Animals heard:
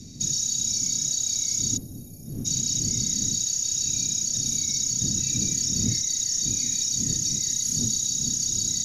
Goeldi's Antbird, Hauxwell's Thrush, Plain-winged Antshrike, Plumbeous Pigeon, Thrush-like Wren